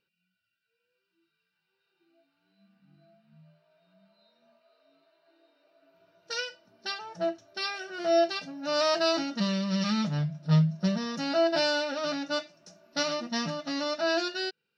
Sonido de saxofón tocado dentro de una habitación.
El sonido está generado a partir de un sonido limpio de saxofón convolucionado con la respuesta impulsional de una habitación particular.